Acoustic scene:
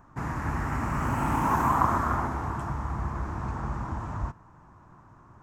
street